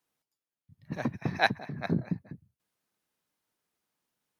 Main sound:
laughter